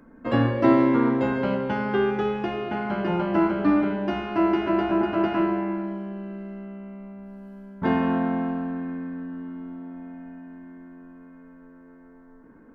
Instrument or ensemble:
solo piano